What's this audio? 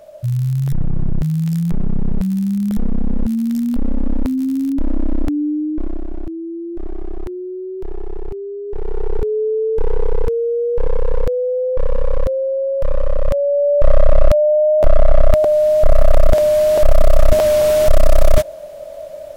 LHOSTE Vincent 2015 2016 montee electronique
///For this sound, I used several sounds generated by frequencies, going crescendo.
I also used three types of noises faded at their beginning.
/// this is a mix between tonic iteration and other noises
Mix between N" and X
No use of an equalizer
/// Morphology
Masse : groupe nodal
Timbre : acide
Grain : rugueux ( due to the presence of white noise )
Vibrato : 0
Profil mélodique : variations scalaires
experimental, mix, electronic, crescendo